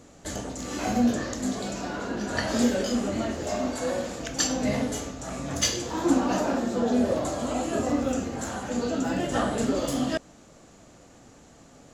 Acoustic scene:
restaurant